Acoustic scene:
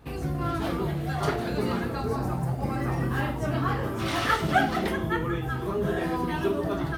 crowded indoor